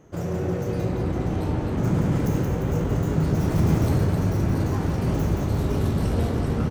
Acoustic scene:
bus